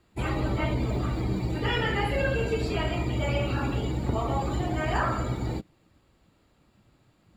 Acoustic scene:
cafe